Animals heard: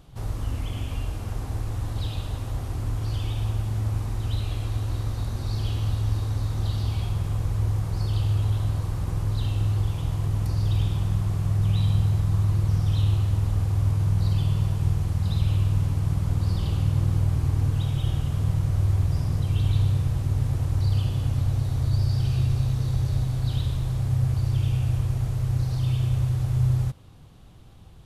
Red-eyed Vireo